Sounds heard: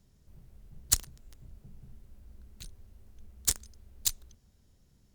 fire